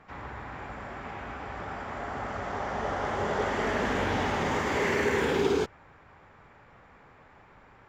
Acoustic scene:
street